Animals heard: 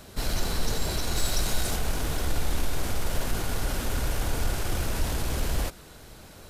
Pine Warbler